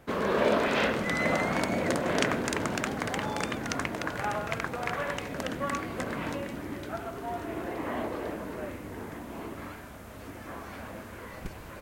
8 sept 2012, the red arrows departure at southport airshow
This is a recording of the Royal Air Force (RAF) aerobatic team, the red arrows as they depart Southport air show after their performance.
You can hear the commentary broadcast over the loudspeakers and the crowd cheering as the red arrows do their final manoeuvres.
Recording date: 2012/09/08
Recording location: Southport seafront, Merseyside, UK.
Recording equipment: 2X Shore SM58 dynamic cardioid microphones arranged in a near coincident pair, into the olympus dm670 digital recorder.
air-craft, air-show, Applause, crowd, departure, field-recording, jet, red-arrows, Southport